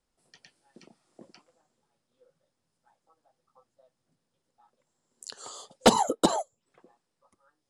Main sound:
cough